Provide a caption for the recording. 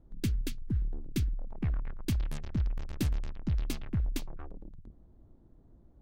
Synth Arpeggio Loop 18 - 130 bpm
Synth Arpeggio 01
Arpeggio Loop.
Created using my own VSTi plug-ins